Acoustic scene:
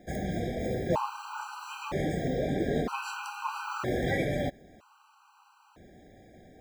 crowded indoor